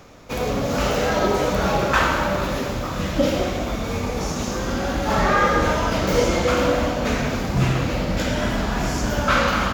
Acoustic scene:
crowded indoor